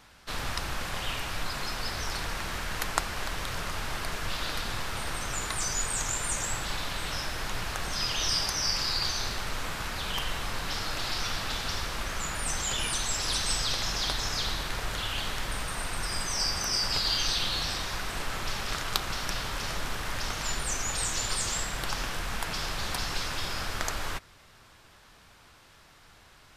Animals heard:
Blackburnian Warbler, Louisiana Waterthrush, Magnolia Warbler, Ovenbird, Red-eyed Vireo, Wood Thrush